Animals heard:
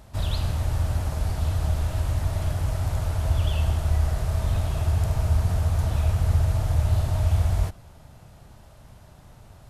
Red-eyed Vireo